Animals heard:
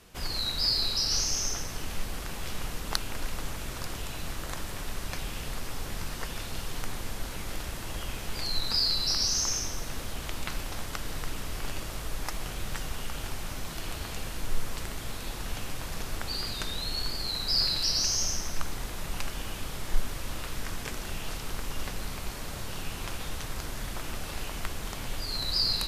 Black-throated Blue Warbler, Eastern Wood pewee, Red-eyed Vireo